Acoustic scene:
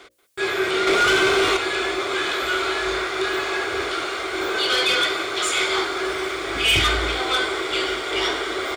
subway